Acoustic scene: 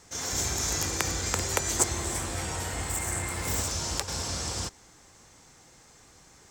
street